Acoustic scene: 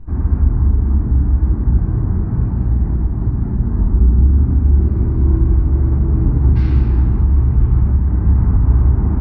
street